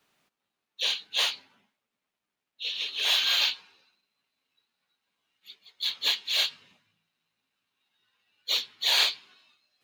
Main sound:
sniff